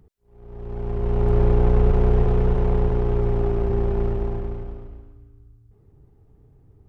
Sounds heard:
engine, car, motor vehicle (road), vehicle